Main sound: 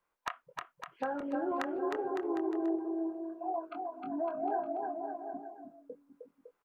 sigh